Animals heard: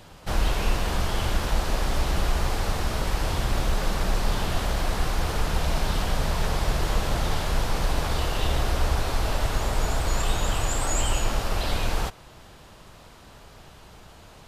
Black-and-white Warbler, Red-eyed Vireo, Scarlet Tanager